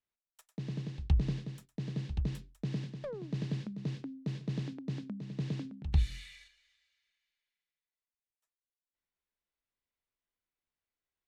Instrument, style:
drum kit, hiphop